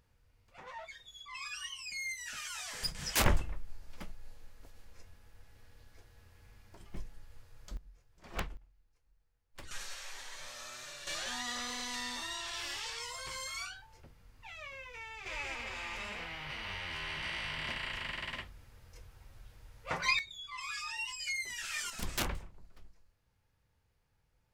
creaky wooden door and handle w clock-loud
Recordings of the epic creaking sounds from my office door (and a variety of other sounds it can make). Great effects here for classic horror ambience or just foley for an old house.
This is a old-fashioned six-panel wooden door with a metal handle (not a knob). I installed it in about 2008 or so, and have never oiled the hinge, so it's got a pretty wicked creak now in 2013. I plan to put some WD-40 on it after this, but I wanted to record it first. The door handle has also gotten pretty cranky in the last couple of months, so it makes some pretty interesting sounds, too.
This recording has the sound of my office clock ticking in the background (forgot to turn it off). And the mic gain is set pretty high -- which is great for the creaking sounds, but clips on the door closing thumps.
Includes operating and rattling the door handle, several open and close cycles at different speeds, with or without actually closing the door.
click, clock, creak, door, handle, hinge, hinges, horror, latch, lock, mechanical, rattle, thump, tick, wooden-door